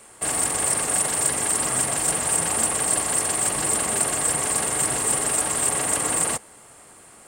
film projector 04
cinecitt, projector, film